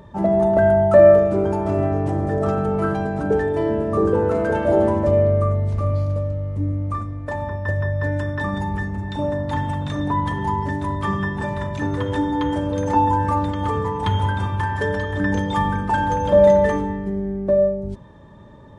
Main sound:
piano